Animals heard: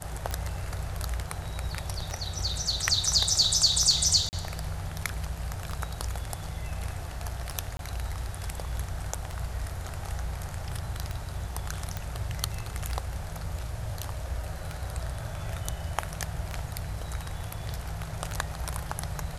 Black-capped Chickadee, Ovenbird, Wood Thrush